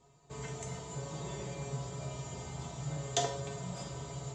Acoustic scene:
cafe